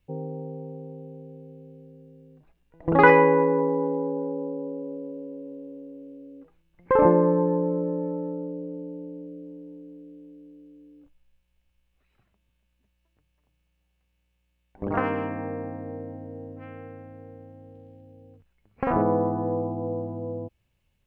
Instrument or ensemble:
electric guitar